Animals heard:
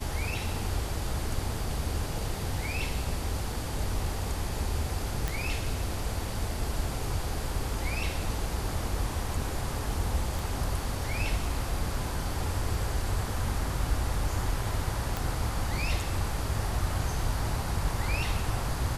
Great Crested Flycatcher